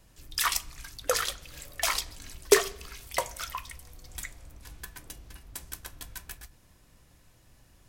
toilet brush immersing in water
Sound of a toilet brush cleaning a bathroom.
Sounds as an object immersing in water several times.
bathroom, brush, campus-upf, cleaning, toilet, UPF-CS13, water